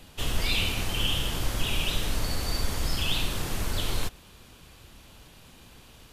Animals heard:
Red-eyed Vireo, Scarlet Tanager